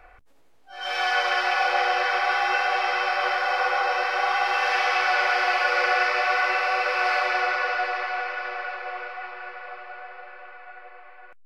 Melodica Dissonance
A recoding I made of my melodica and then processed it with Magnus's Ambience Demo plugin along with Eq tweaks.
melodica, organ, electronic, dissonant, ambient, reverb